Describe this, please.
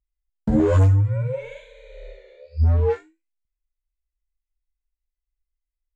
SPACESHIP NOISE. Outer world sound effect produced using the excellent 'KtGranulator' vst effect by Koen of smartelectronix.